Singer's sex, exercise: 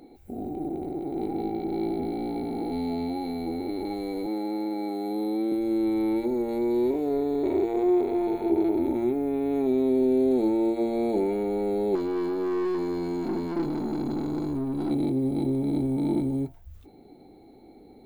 male, scales